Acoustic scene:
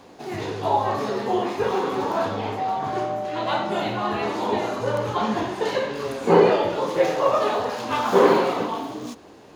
cafe